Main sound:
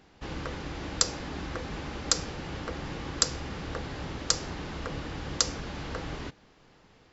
valve